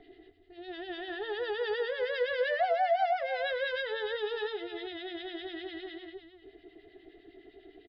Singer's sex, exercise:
female, arpeggios